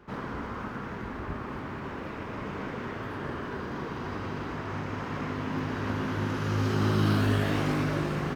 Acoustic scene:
street